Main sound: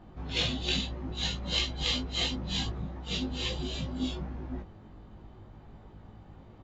sniff